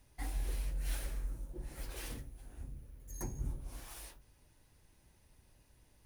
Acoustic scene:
elevator